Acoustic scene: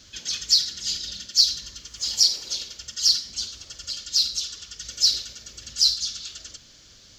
park